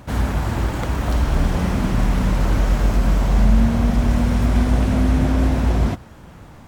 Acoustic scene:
street